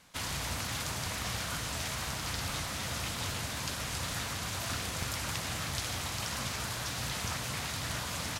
Stereo recording from multiple spots of about 8-9 tracks of rain, recorded with a Rode NT1 at various points in around my house near windows and out my garage (probably not the best idea using a condenser mic to do this but it was after I stopped recording a song due to the rain). There's too many synths and not enough ambiances and SFX here so I figured I'd contribute.
concrete, heavy-rain, oregon-rain, outdoors, rain, stereo